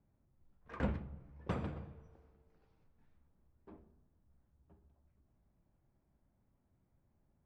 door push bar open nearby echo large room
large, echo, push, door, open, room, bar, nearby